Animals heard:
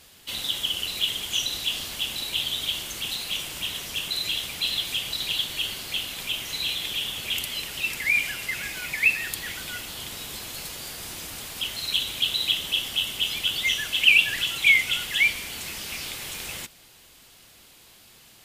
Cape Robin-Chat, Gray Apalis